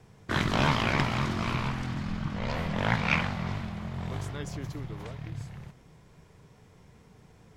motorcycle dirt bike motocross pass by fast
fast, bike, dirt, motorcycle, pass, motocross